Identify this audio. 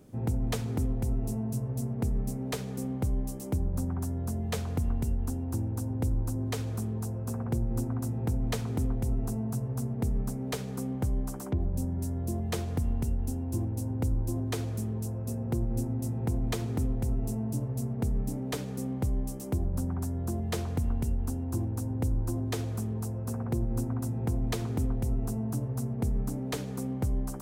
A blend of trap drums and ambient music at a 120bpm.
Staccato strings and female vocals join later